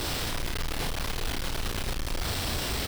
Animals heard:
Warbling White-eye